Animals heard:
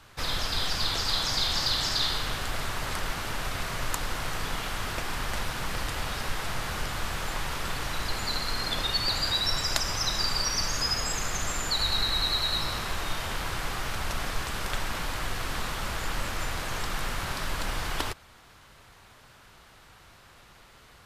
Blackburnian Warbler, Ovenbird, Winter Wren